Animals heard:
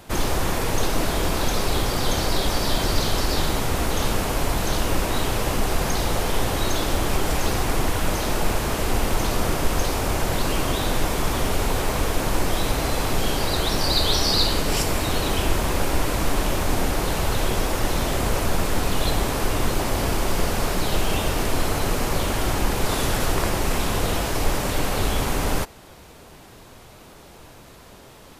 Common Yellowthroat, Least Flycatcher, Ovenbird, Red-eyed Vireo